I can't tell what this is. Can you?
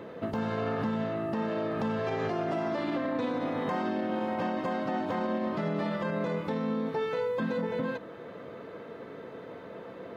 Silent Movie - Sam Fox - Hurry Music (take2)
Music from "Sam Fox Moving Picture Music Volume 1" by J.S. Zamecnik (1913). Played on a Hamilton Vertical - Recorded with a Sony ECM-99 stereo microphone to SonyMD (MZ-N707)
1920s, film, movie, piano, silent-film